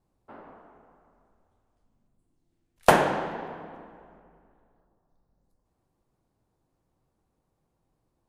bangs-echo-3x
Three times a plastic bag exploded in a big hall with natural echo.